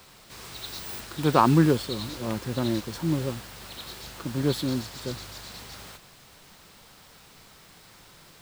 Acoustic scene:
park